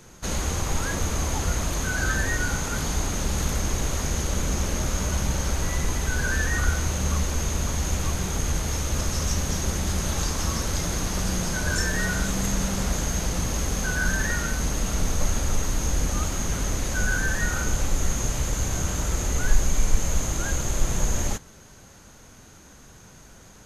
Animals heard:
Long-tailed Manakin, Melodious Blackbird, Rufous-capped Warbler, unidentified bird